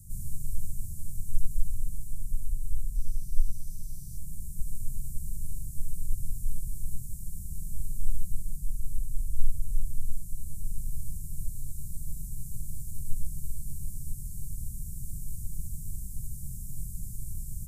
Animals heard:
Black-throated Blue Warbler, Winter Wren